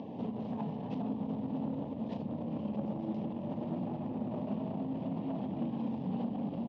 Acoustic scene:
bus